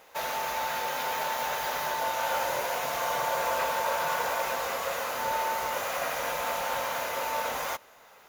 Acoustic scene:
restroom